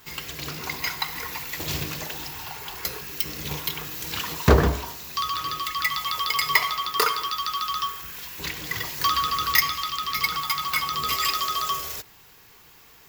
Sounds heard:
cutlery dishes, phone ringing, running water